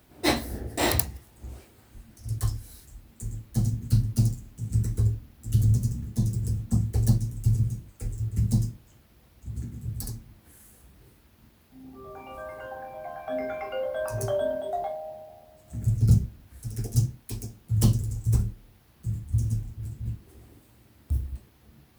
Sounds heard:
keyboard typing, phone ringing